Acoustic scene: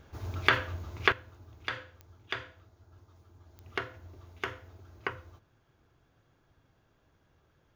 kitchen